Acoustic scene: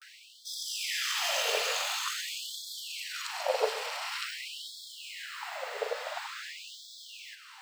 street